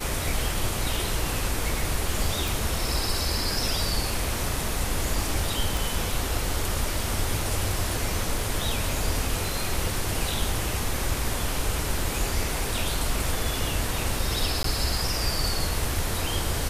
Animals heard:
Cassin's Vireo, Orange-crowned Warbler